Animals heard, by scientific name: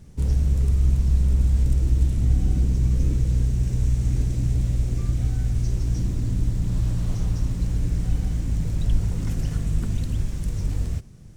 Platycleis sabulosa